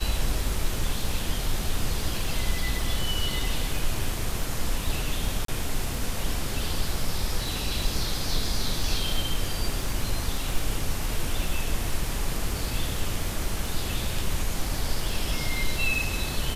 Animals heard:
Black-throated Green Warbler, Hermit Thrush, Ovenbird, Red-eyed Vireo